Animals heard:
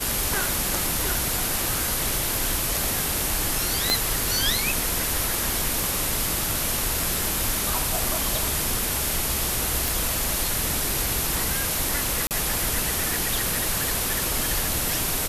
Erckel's Francolin, Hawaii Amakihi, Wild Turkey